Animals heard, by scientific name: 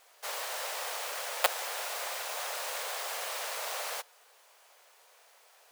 Poecilimon zwicki